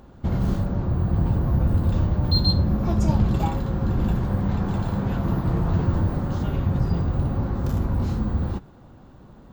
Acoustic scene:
bus